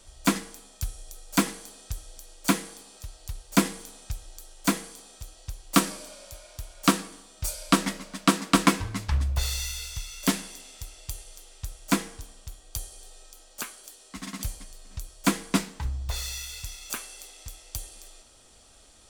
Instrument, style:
drum kit, blues